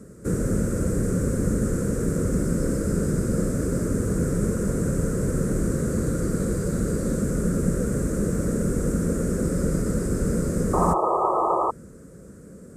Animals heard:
Brown Creeper, Dark-eyed Junco